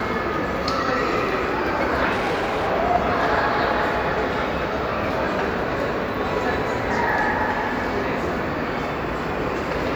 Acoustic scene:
crowded indoor